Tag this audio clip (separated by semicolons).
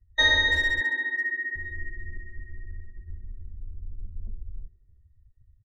samples; note; keyboard; toy